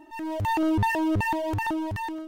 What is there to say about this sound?
Generated in SFXR, this sample resembles an ambulance siren.
sample, SFXR, bit, 8